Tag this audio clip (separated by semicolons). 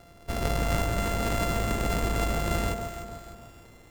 Tram; Ride; Gate; Terminal; Field-Recording; Transportation; Shuttle; Baggage; Airport; Claim; Orlando